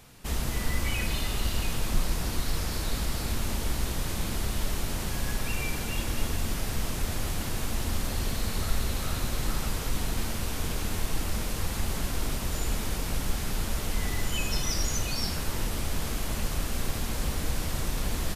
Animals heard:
Brown Creeper, Common Yellowthroat, Hermit Thrush, Red-winged Blackbird